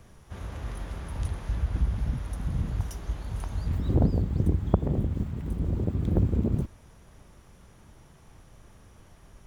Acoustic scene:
residential area